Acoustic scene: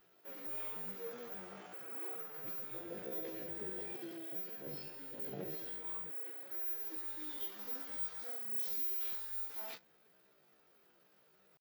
bus